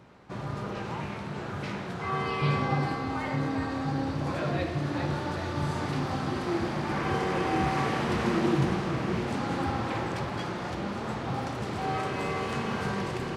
February 14, 2010 Chinese New Years Day in San Francisco. The year of the Tiger! (SF Ca. USA.)
field-recording, fire-crackers, purist, chinese, new-year